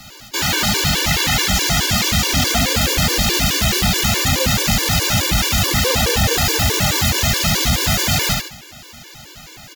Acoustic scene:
park